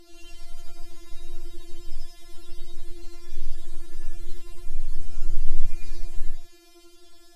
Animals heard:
Hawaii Amakihi, Red-billed Leiothrix